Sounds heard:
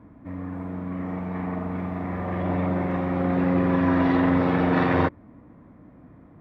fixed-wing aircraft and airplane, aircraft, vehicle